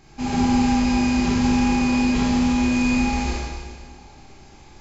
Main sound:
slide rail